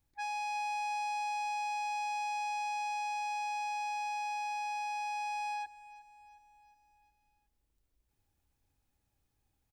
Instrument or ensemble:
accordion